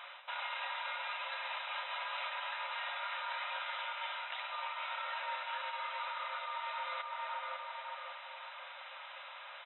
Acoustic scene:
restroom